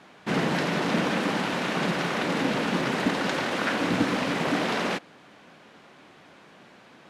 July hard rain, closed and the open the door, 20-Jul-2011
July, rain